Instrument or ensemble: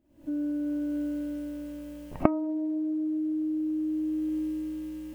electric guitar